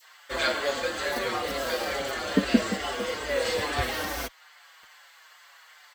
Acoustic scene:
cafe